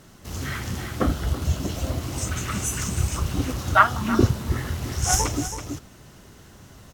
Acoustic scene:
subway